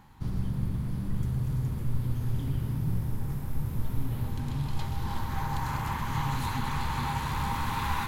small passbys then bird ambience
Birds with announcer in background, a couple single pass-bys, more distant group passes by behind the microphones, machine noise in background.
Part of a series of recordings made at 'The Driveway' in Austin Texas, an auto racing track. Every Thursday evening the track is taken over by road bikers for the 'Thursday Night Crit'.
ambience, announcer, bicycle, birds, field-recording, human, nature